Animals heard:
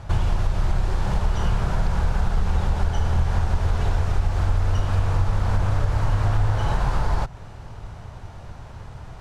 Rose-breasted Grosbeak